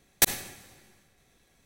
cooledit mediumauditorium
2nd set of impulse responses created in Cool Edit 96 with the "echo", "delay", "echo chamber", and "reverb" effect presets. I created a quick burst of white noise and then applied the effects. I normalized them under 0db so you may want to normalize hotter if you want.
convolution, free, edit, cool, 96, presets, ir, impulse, reverb, vintage